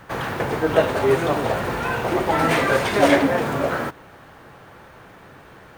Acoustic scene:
residential area